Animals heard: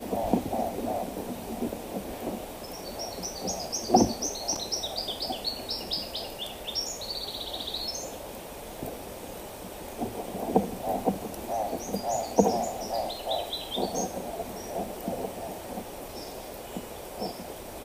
Brown Woodland-Warbler, Hartlaub's Turaco